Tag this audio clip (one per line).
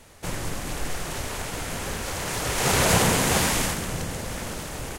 sea
field-recording
waves
water